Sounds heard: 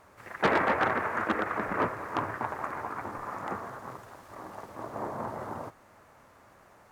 thunder, thunderstorm